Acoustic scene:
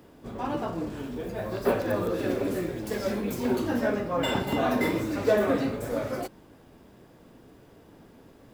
restaurant